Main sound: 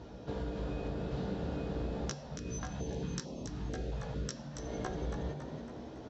valve